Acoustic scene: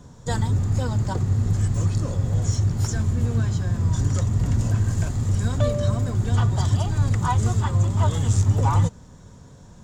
car